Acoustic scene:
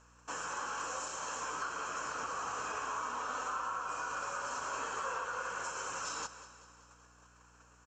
subway station